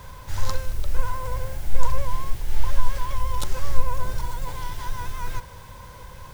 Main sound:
mosquito